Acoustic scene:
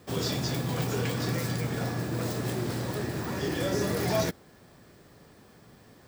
crowded indoor